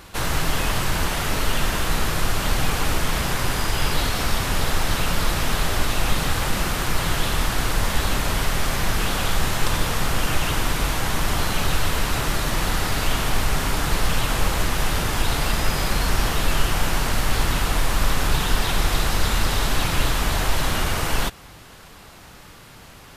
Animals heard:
Black-throated Green Warbler, Ovenbird, Red-eyed Vireo